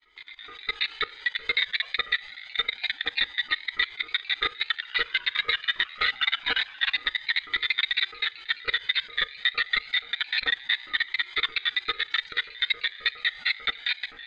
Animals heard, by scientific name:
Boana bischoffi, Boana faber, Physalaemus cuvieri, Scinax perereca, Sphaenorhynchus surdus